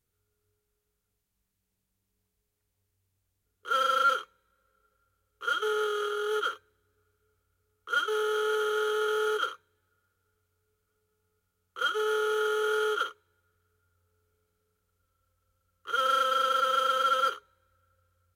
Ford Tudor Sedan A/2629, vm 1928. Auton torvi ulkona. Erilaisia. Vanha honk-honk-torvi. (34 hv, 3,28l/cm3).
Paikka/Place: Suomi / Finland / Pusula
Aika/Date: 22.10.1981